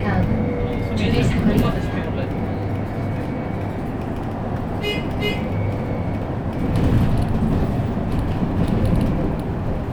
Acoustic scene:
bus